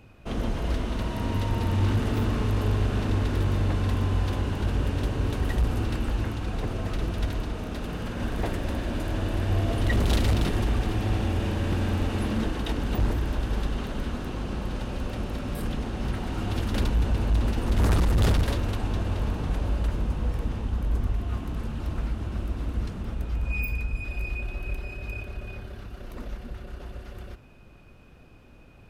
Two dogs, a human, a Land Rover Defender and the road.